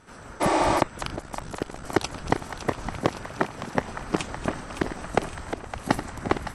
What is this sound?
Running at night
The hurried steps of
sneakers against sidewalk pavement
in the darker hours.
pavement, motion, footsteps